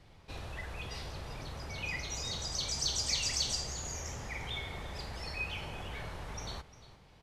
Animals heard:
Eastern Towhee, Gray Catbird, Ovenbird